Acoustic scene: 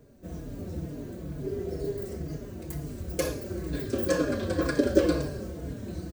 elevator